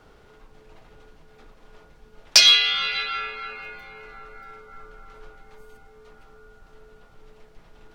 A metal bar on a string.
metallic, percussion, metal-bar, metal, chimes, rotation